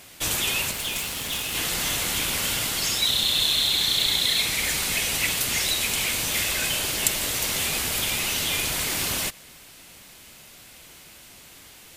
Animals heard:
Chestnut-throated Apalis